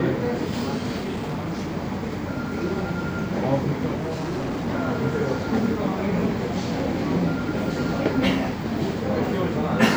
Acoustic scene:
subway station